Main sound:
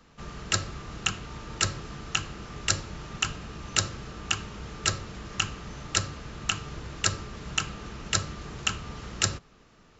valve